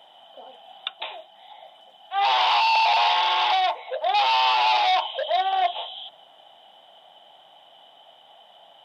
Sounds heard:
crying and sobbing, human voice